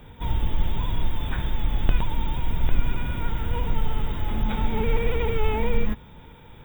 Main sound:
mosquito